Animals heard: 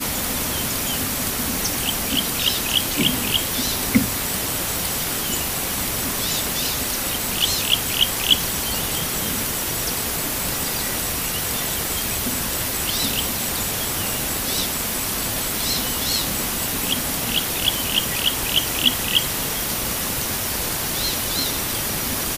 Eastern Violet-backed Sunbird, Yellow-breasted Apalis